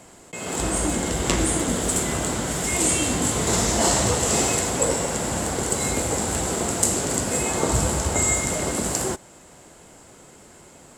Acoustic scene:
subway station